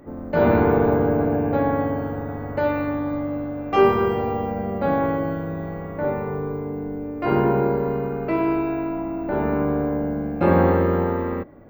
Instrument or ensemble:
solo piano